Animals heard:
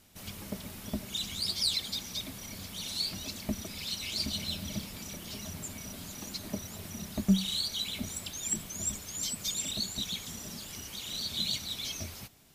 Red-cheeked Cordonbleu, Superb Starling